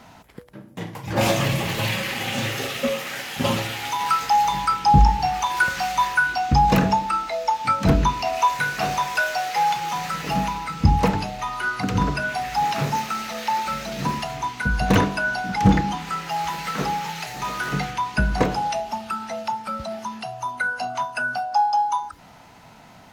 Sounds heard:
door open close, phone ringing, toilet flushing